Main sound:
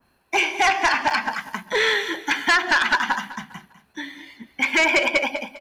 laughter